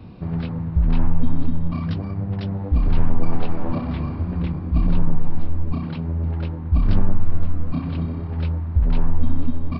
Glorious orchestral loop with modern spices.
Recorded in Cubase.